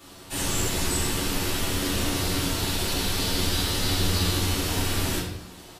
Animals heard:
Blackburnian Warbler, Ovenbird